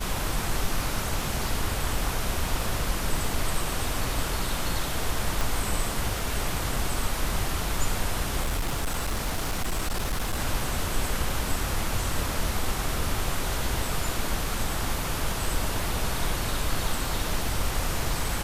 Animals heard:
Golden-crowned Kinglet